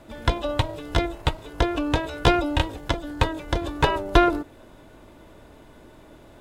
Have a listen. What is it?
fiddle melody 05
here the fiddler is picking the strings with his fingers as opposed to
bowing it (as is heard in my other fiddle samples on this site)